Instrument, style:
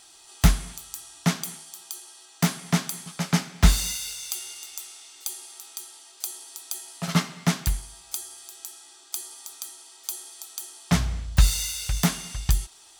drum kit, jazz